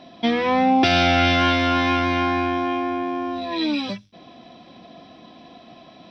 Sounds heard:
guitar, plucked string instrument, musical instrument, music